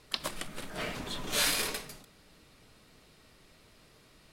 industrial paper process
robot, mechanical, industrial, factory, noise, machine, stomp, machinery, ignition